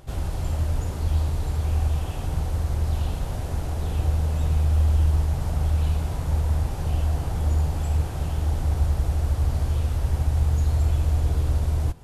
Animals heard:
Black-capped Chickadee